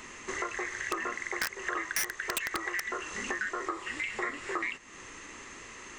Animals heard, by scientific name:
Boana bischoffi, Boana faber, Leptodactylus latrans